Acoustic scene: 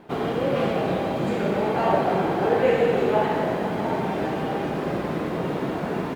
subway station